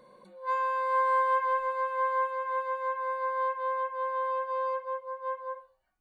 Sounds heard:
wind instrument and woodwind instrument, musical instrument, music